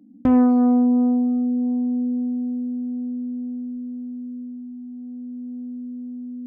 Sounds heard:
bass guitar, guitar, plucked string instrument, musical instrument, music